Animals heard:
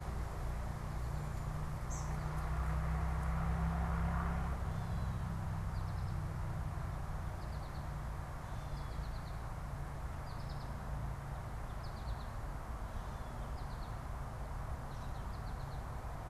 American Goldfinch, Cedar Waxwing, Eastern Kingbird, Gray Catbird